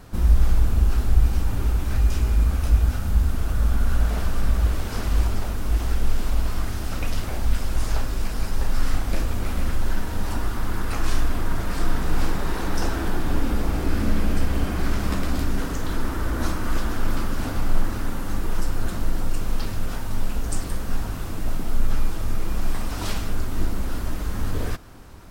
indoors ambient room tone 1
indoors, room, tone, ambient